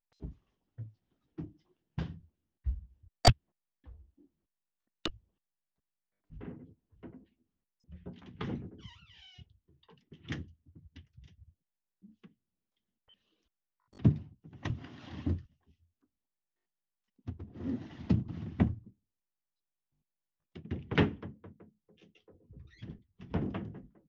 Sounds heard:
footsteps, wardrobe drawer open close